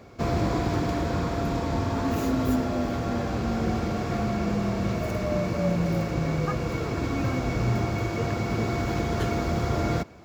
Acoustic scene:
subway